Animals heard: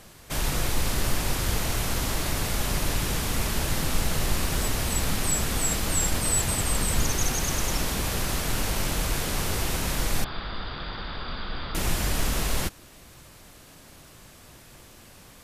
Golden-crowned Kinglet